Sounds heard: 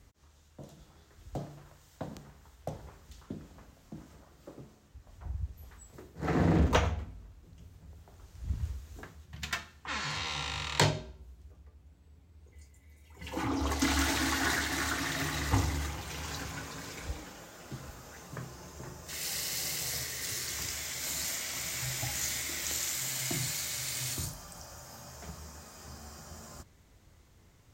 door open close, footsteps, running water, toilet flushing